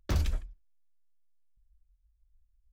MECH STEPS - 2
Footstep for mechanical droid or any type of medium sized robot.
droid, footsteps, mech, robot, scifi